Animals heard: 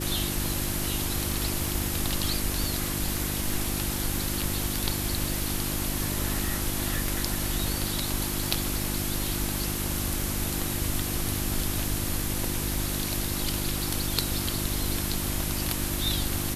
Erckel's Francolin, Eurasian Skylark, Hawaii Amakihi